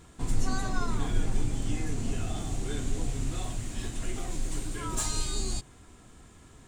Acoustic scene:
bus